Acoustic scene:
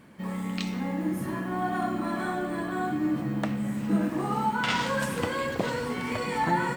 cafe